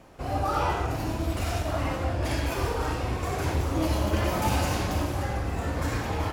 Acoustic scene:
restaurant